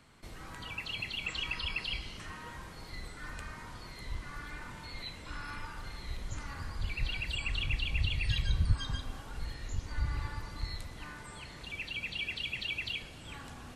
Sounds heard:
chirp and tweet, bird vocalization and bird call and bird song, bird, wild animals, animal